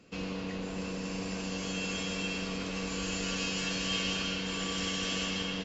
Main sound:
pump